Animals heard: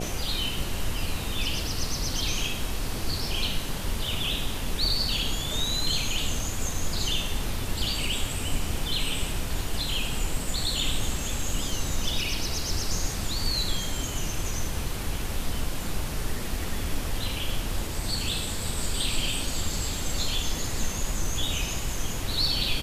Black-and-white Warbler, Black-throated Blue Warbler, Eastern Wood pewee, Ovenbird, Red-eyed Vireo